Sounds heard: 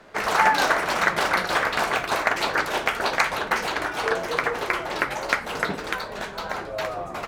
applause, human group actions